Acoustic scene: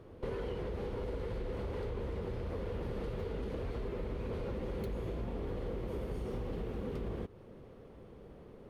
subway